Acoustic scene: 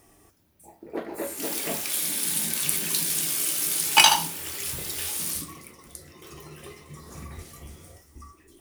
restroom